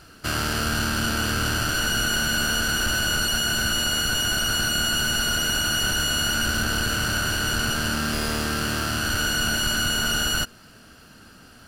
Train Still On Synthetics Long Ride
crackle, ether, fx, noise, screech, soma, train